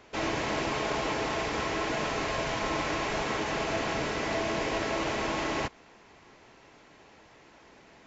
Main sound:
fan